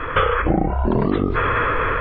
demonic spell
snarl growl monster noise demon demonic scary eerie alien
alien, demon, demonic, eerie, growl, monster, noise, scary, snarl